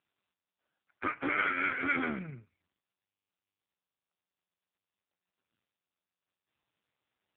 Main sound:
throat clearing